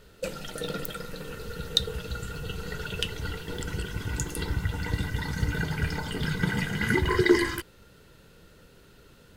Close perspective of water getting out of the sink